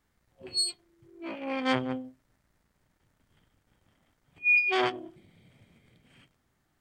A feedback loop involving a contact mic and surface transducer!